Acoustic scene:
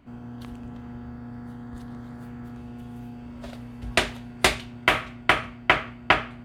kitchen